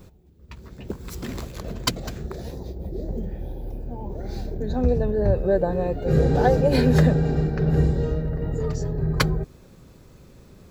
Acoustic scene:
car